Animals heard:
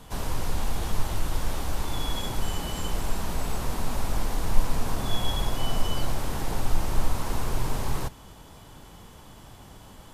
Black-capped Chickadee, Golden-crowned Kinglet, Ovenbird